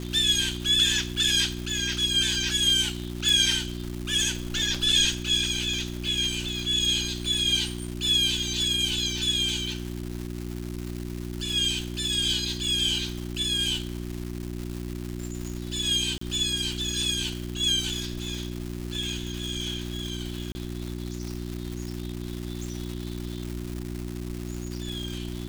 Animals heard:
Black-capped Chickadee, Blue Jay